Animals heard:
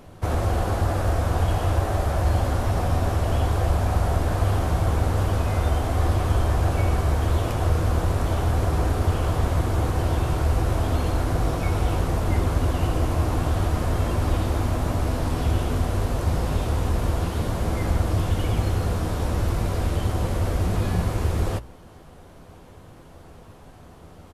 Gray Catbird, unidentified bird